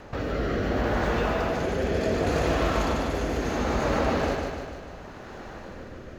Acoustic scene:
crowded indoor